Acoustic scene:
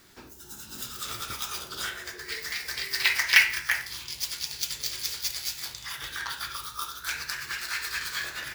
restroom